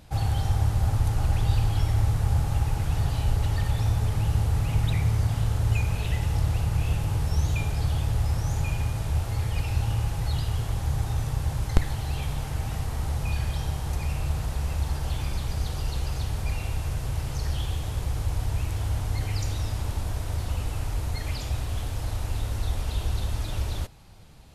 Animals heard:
Gray Catbird, Ovenbird, Red-eyed Vireo